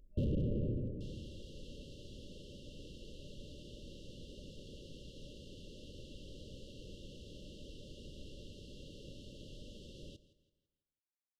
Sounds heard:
explosion